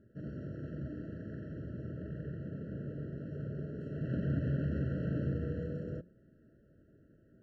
asphalt shredder working
Big shredder eating the asphalt an old road.
roadworks, street, field-recording, noise